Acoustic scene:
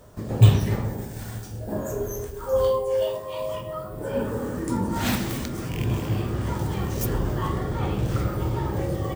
elevator